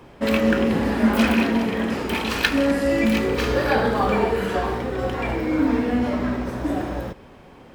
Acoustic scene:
cafe